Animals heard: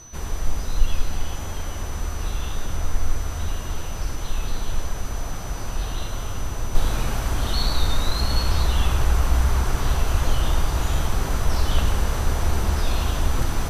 Eastern Wood pewee, Red-eyed Vireo